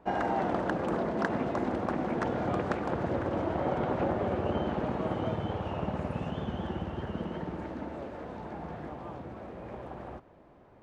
Recorded this at the London 2012 Olympics womens marathon near trafalgar square. Recorded on my ipod touch using a blue mikey mic with FiRe app. Unable to separate out the sound of the helicopters above but gives you the atmosphere.